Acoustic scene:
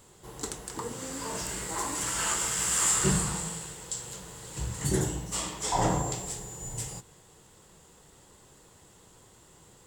elevator